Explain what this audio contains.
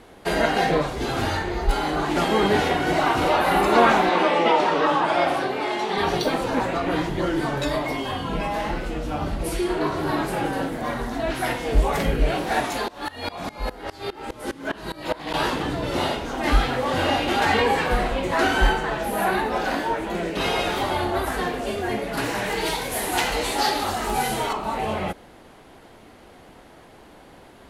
ambience - restaurant
The ambience in a busy restaurant.
People, Restaurant